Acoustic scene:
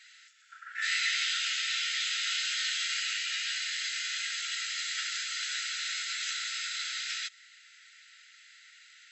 kitchen